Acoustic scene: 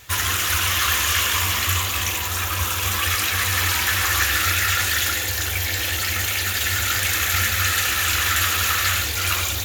restroom